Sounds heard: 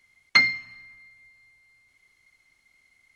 piano, keyboard (musical), musical instrument, music